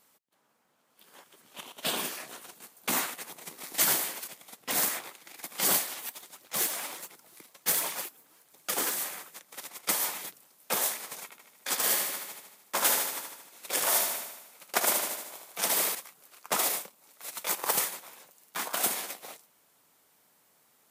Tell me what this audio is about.
footsteps in snow
Man walking in thaw snow